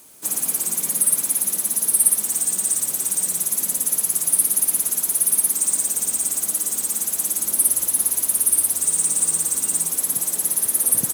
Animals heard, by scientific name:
Tettigonia cantans